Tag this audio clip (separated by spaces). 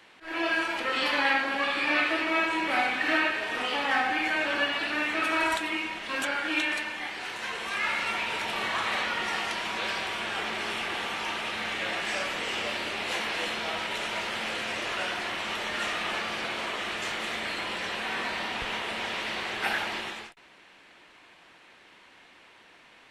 drone field-recording noise supermarket